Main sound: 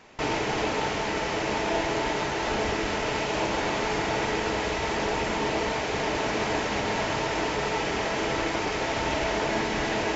fan